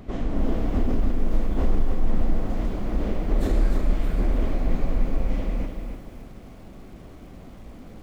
Moscow subway ambience omni
Inside the train in the Moscow Subway (Metro)
Recorded on Roland R-26 with omnidirectional mics
underground, metro, subway, field-recording, Moscow, ambience, train